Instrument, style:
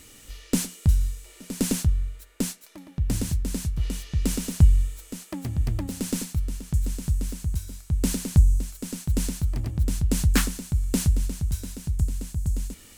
drum kit, jazz